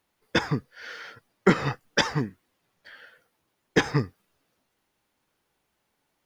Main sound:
cough